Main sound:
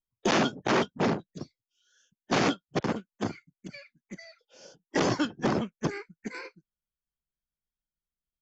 cough